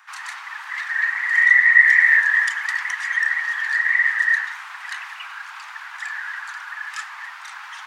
Recorded in Watchet harbour in Somerset, UK, a few hours before a huge storm hit the little town. The wind is whistling through the rigging on the masts of the boats in the harbour, producing an eerie whine. Recorded with an Sennheiser ME-66. Mono.